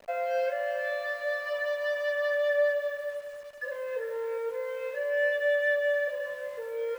eagle feather
Another of my native american flute clips. This is a short clip I took from one of my original songs. It's just a few notes unlike the others that I have which are longer. This saves you having to write and ask although I do love to hear from people who have enjoyed my uploads here.
meditation, flute, sad, soothing, native, melody, american, indian, peaceful